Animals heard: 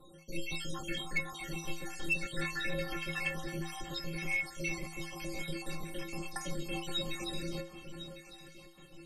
Apapane, Iiwi, Omao